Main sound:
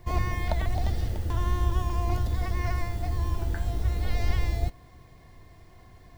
mosquito